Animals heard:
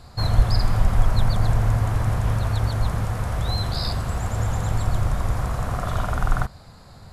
American Goldfinch, Eastern Phoebe